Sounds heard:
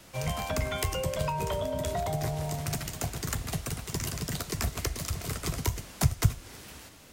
keyboard typing, phone ringing